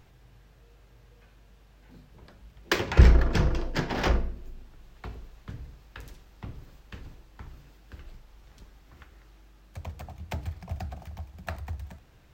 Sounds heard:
footsteps, keyboard typing, window open close